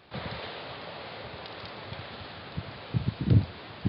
VNP lava
Standing five feet from lava slowly moving down a slope, near the ocean, and near Volcanoes National Park. You can hear the crackling of lava, which sounds similar to wood in a wood fireplace (but a little more hollow, or plastic-like). This recording is too windy for use in production, but can be used for research.
Recorded on 1 January 2013 with a Zoom H4. Light edits done in Logic.
field-recording, fire, lava, magma, volcano